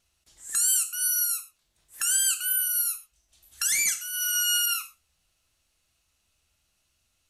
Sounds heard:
squeak